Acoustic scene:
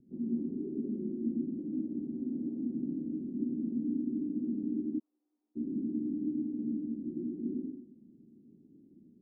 park